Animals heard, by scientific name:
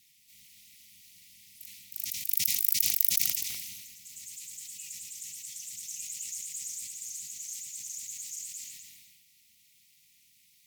Barbitistes yersini